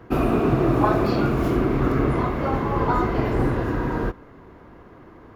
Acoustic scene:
subway